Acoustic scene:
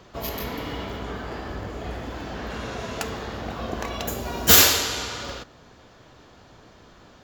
crowded indoor